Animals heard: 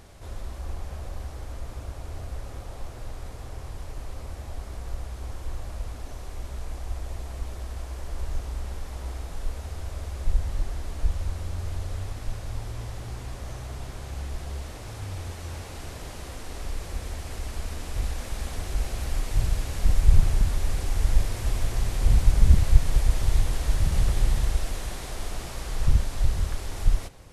unidentified bird